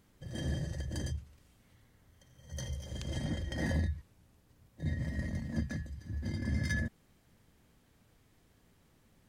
concrete blocks moving1
Concrete blocks moved on top of one another. Sounds like a stone door moved. Use this sound to enter the secret chamber of your pyramid.
Recorded with AKG condenser microphone to M-Audio Delta AP soundcard
effect, stone, concrete-block, grinding